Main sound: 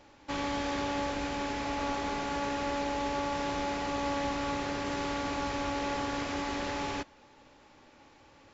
fan